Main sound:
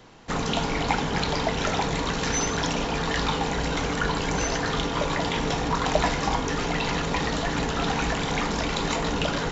pump